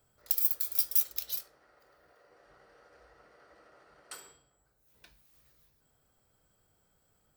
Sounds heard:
cutlery dishes, microwave